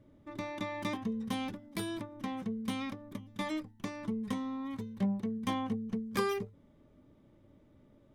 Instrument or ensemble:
acoustic guitar